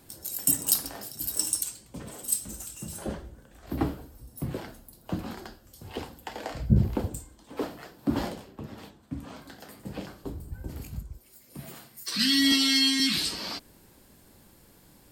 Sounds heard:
footsteps, keychain, phone ringing